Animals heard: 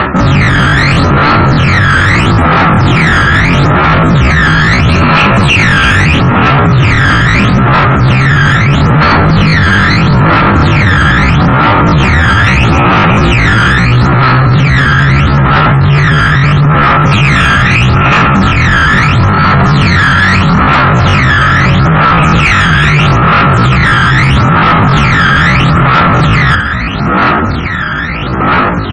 American Crow, Tufted Titmouse